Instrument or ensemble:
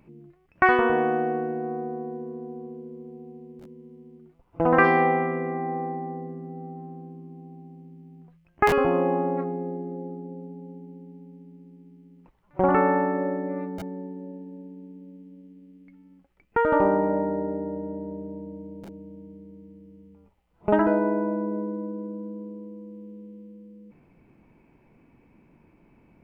electric guitar